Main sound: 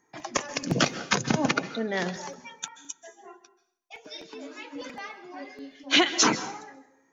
sneeze